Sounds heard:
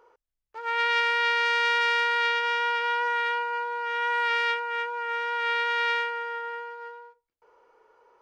trumpet, brass instrument, musical instrument, music